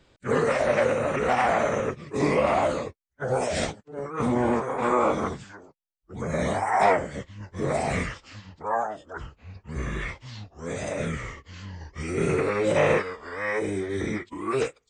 Solo Kyma Zombie 7
Single zombie vocalization, processed through pitch following and excitation via Symbolic Sound Kyma.
zombie, dead-season, kyma, growl, roar, grunt, moan, ghoul, undead, groan